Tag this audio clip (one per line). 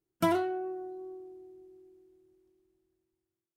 acoustic
asp-course
guitar
mediator
nylon-guitar
oneshot
single-notes
slide